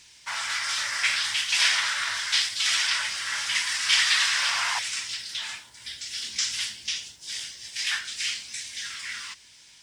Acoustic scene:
restroom